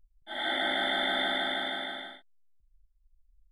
Eerie SFX
Eerie sound, metallic vibration.
creepy, horror, noise